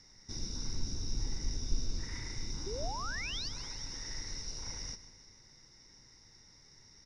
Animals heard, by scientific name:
Boana albopunctata